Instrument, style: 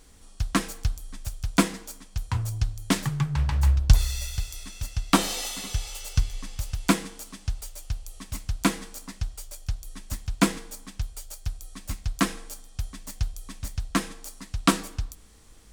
drum kit, rock